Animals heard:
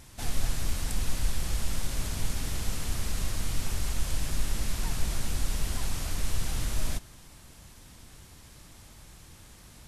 Hawaiian Petrel